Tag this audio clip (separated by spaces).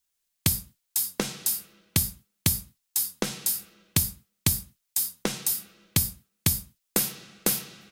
04 04-04 4 4-4 drum full kit pattern